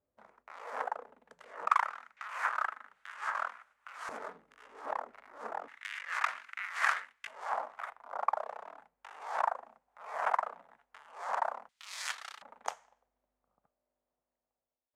Elastic Zip sound ST
Weird sound made with a rubber band, sounds much alike a zip...
elastic, rubber-band